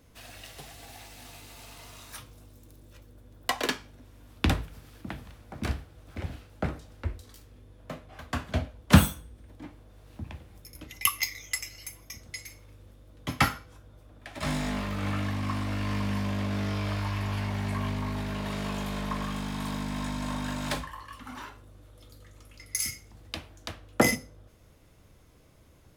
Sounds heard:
coffee machine, cutlery dishes, footsteps, running water